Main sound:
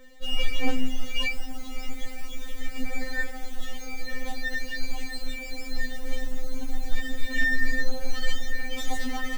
mosquito